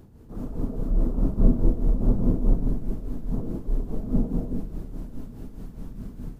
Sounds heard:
thunder, thunderstorm